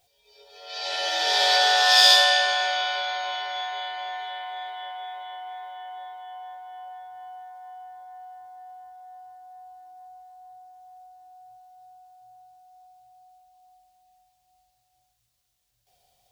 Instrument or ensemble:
suspended cymbal